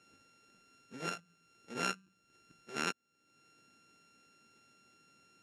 Human impersonation of a duck. Captured with Microfone dinâmico Shure SM58.
animals, quack, 3naudio17, duck